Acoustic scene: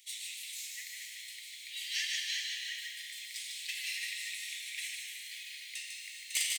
crowded indoor